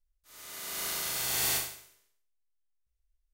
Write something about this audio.
Electronic musquitos G#5
This sample is part of the "K5005 multisample 18 Electronic mosquitoes"
sample pack. It is a multisample to import into your favorite sampler.
It is an experimental noisy sound of artificial mosquitoes. In the
sample pack there are 16 samples evenly spread across 5 octaves (C1
till C6). The note in the sample name (C, E or G#) does not indicate
the pitch of the sound. The sound was created with the K5005 ensemble
from the user library of Reaktor. After that normalizing and fades were applied within Cubase SX.
reaktor, mosquitoes, multisample, noise